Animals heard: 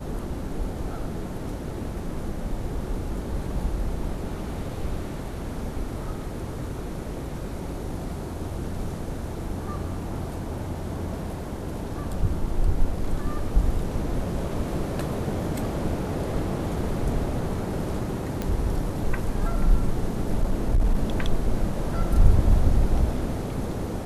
Canada Goose